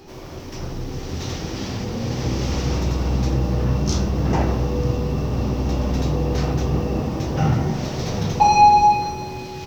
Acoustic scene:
elevator